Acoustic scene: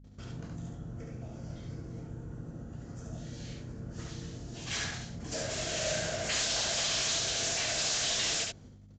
restroom